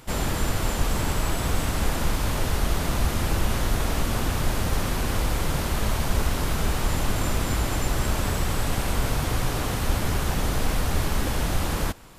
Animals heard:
Golden-crowned Kinglet